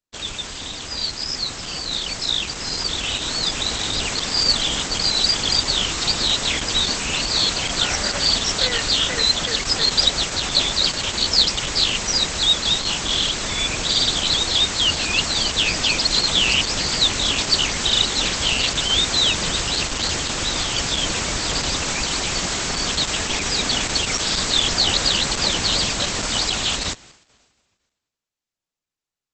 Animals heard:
Erckel's Francolin, Eurasian Skylark